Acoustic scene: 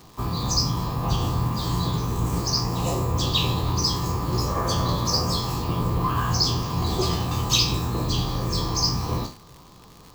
residential area